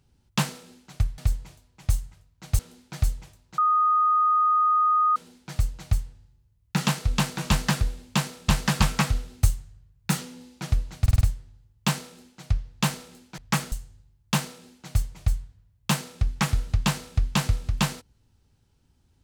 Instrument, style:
drum kit, hiphop